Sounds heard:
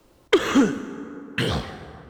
cough, respiratory sounds